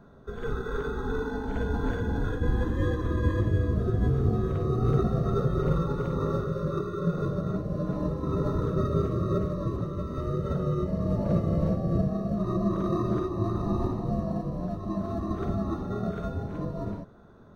Deep space wave
noise, sound, space, transformed, wave, weird